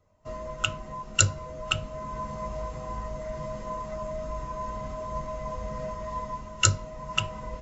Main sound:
valve